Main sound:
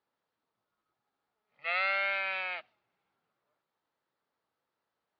sheep or goat bleat